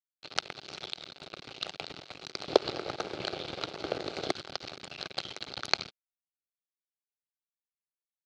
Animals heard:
Gray Catbird